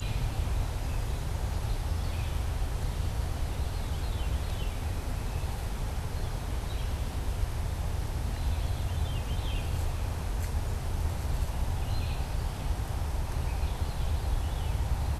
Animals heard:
Red-eyed Vireo, Veery